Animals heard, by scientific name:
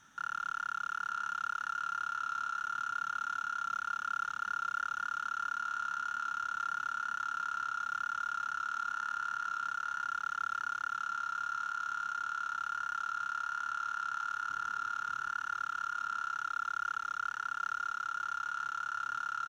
Gryllotalpa gryllotalpa